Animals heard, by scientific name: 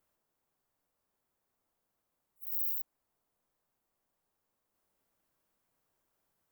Eupholidoptera forcipata